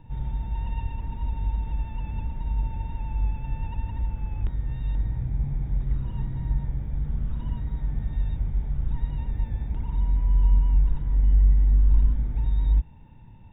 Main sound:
mosquito